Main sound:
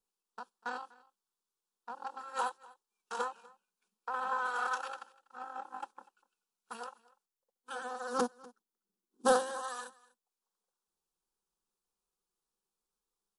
insect buzz